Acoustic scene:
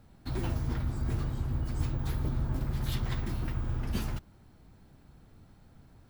bus